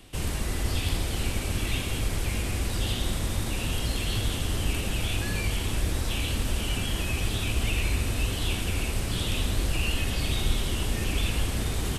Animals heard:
Red-eyed Vireo, Scarlet Tanager